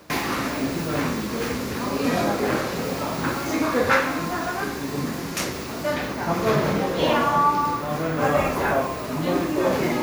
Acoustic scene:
crowded indoor